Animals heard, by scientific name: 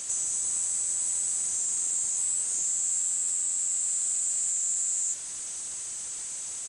Galanga labeculata